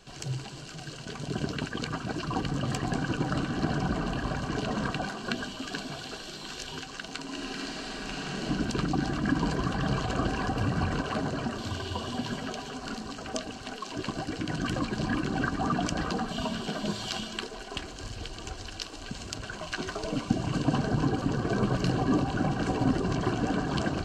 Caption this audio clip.
Scuba bubbles
Recorded during one of my scuba diving trips.